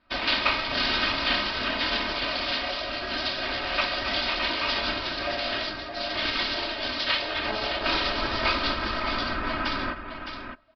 Someone having a shower.
daily-life, Shower, Water